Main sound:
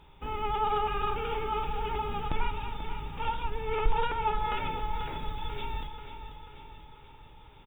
mosquito